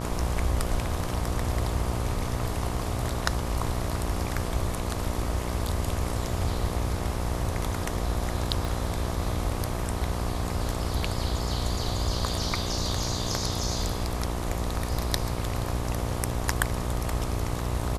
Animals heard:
Ovenbird